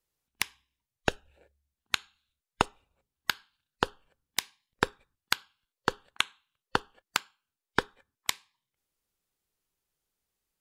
Opening Closing Container
Sounds of opening and closing a small container
Closing, Container, Mus152, Opening